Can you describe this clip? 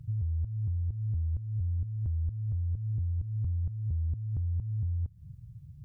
deep smooth bass loop
dark, bass